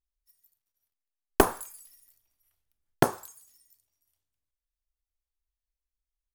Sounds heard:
shatter, glass